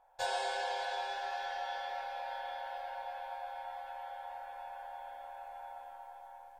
TamboRide Perc Tambourine Ride Cymbal Percussion - Nova Sound
Ride, EDM, Percussion, House, Clap, Drum, Cymbal, Loop, TamboRock, Sound, Dance, Minimal, Perc, Electro